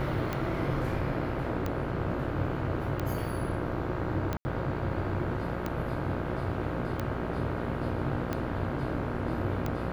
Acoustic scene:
elevator